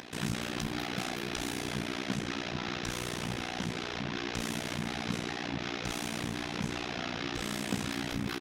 Heavy Metal Riffs - 3HR.MT3
band, bass-guitar, distorted-guitar, distortion, drum-kit, drums, electric-guitar, groove, guitar, guitar-riff, hard-rock, heavy-guitar, heavy-metal, instrumental, intro, lead-guitar, metal-guitar, metal-riff, music, power-chords, rhythm, rhythm-guitar, riff, riffs, rock, rock-guitar, solo-guitar, soundtrack, thrash-metal, trailer